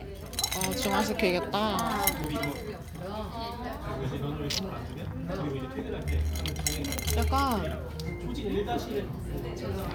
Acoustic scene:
crowded indoor